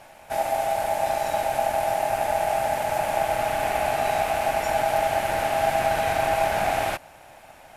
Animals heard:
Blue Jay